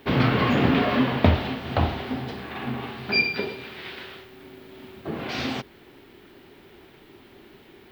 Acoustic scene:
elevator